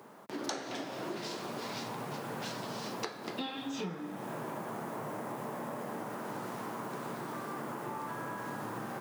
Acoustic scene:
elevator